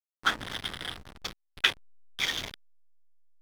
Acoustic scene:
elevator